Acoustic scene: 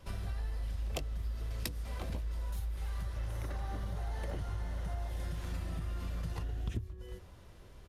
car